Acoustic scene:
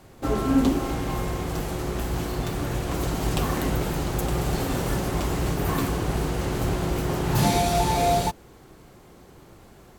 subway station